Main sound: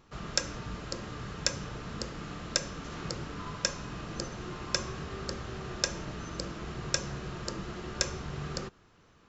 valve